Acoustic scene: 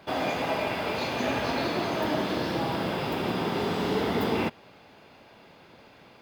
subway station